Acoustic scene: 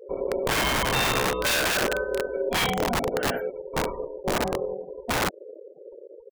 elevator